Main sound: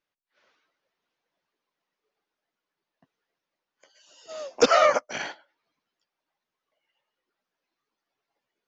cough